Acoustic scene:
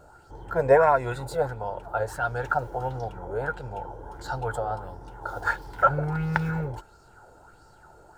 car